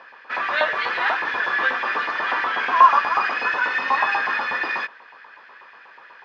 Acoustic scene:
subway station